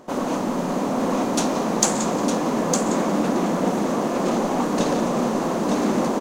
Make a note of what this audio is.
HURRICANE 172 AND BWAY 103012
From 4th-story window overlooking Broadway in Manhattan.
Hurricane Sandy, early morning hours of 10/30/12.
Sounds of sustained wind, gusts, blowing garbage, banging roll-down gates, flapping (torn) awnings, blowing leaves, debris, etc.
field-recording, New-York-City, Hurricane-Sandy, wind, NYC